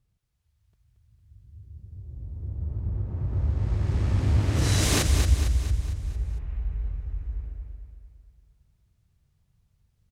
Buildup/Jumpscare/Vanish sound
A sound to use in a game
Made with Native Instrument's Rise And Fall plugin